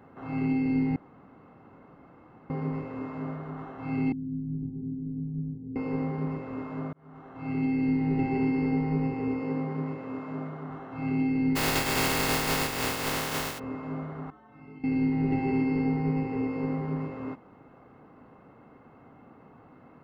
Synth Wave
Manipulated, loops, music, beep, loop, song, electronica, bop, created, beat, electronic, Sample, sound, track, dance